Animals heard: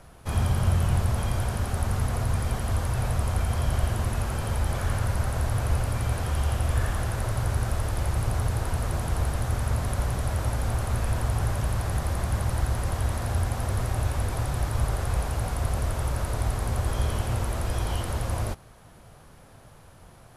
Blue Jay, Red-bellied Woodpecker